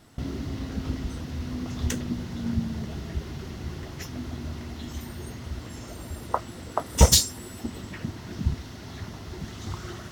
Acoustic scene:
bus